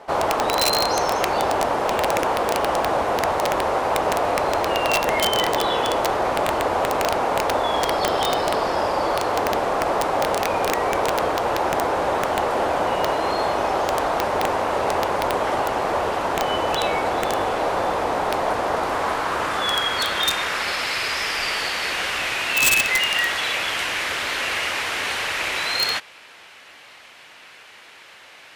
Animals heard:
Hermit Thrush, Orange-crowned Warbler